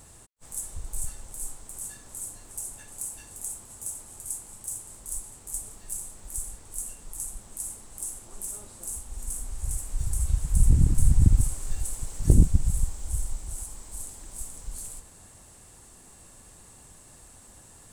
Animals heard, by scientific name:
Yoyetta robertsonae